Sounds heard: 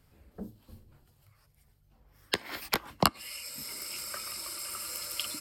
running water